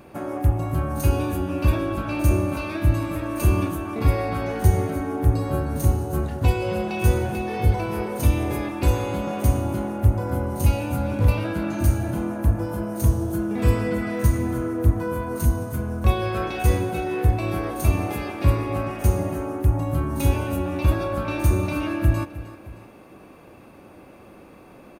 Guitar Jam-Loop "Hyperspace Leap"
This is experimental performace with Ableton live, where i using acoustic-guitar, Electric-guitar, Double bass, tmbourine and shaker like percussion, and Novation lanchKey mini and Akai Lpd 8 like midi-controllers. Melodic and sentimental music, using fingerpicking technique.
Tempo - 100 bpm.
live, electric-guitar, music, Abletonlive, oscillation, instrumetal, song, sound, double-bass, Shaker, sentimental, melodies, percussion, beautiful, Jam, experimental, improvisation, kick, echo, fingerpicking, performance, electronic, chords, loops, acoustic-guitar, tambourine, melodical, guitar, solo